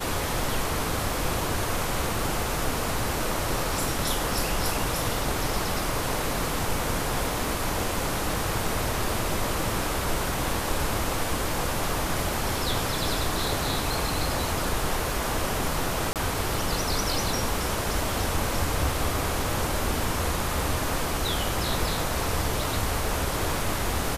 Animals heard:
Fox Sparrow, MacGillivray's Warbler